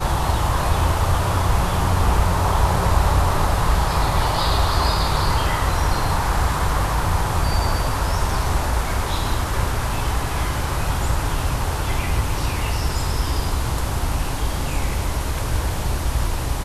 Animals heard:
Common Yellowthroat, Gray Catbird